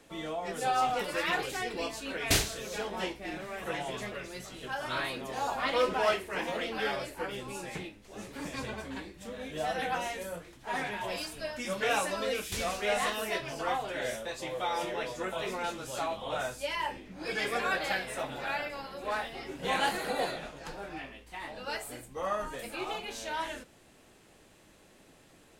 crowd int small group young people kitchen party
int, group, young, people, crowd, kitchen, small, party